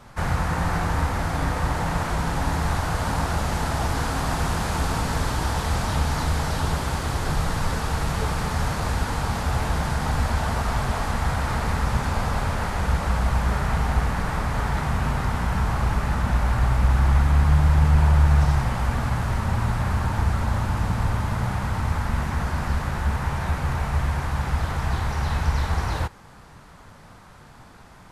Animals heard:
Ovenbird